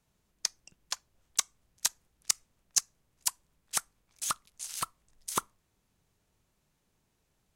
sharp "tic" rhythm